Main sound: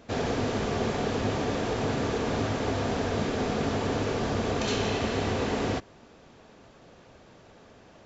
fan